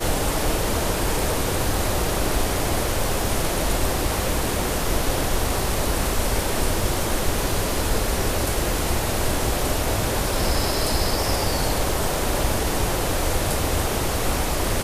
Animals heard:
Orange-crowned Warbler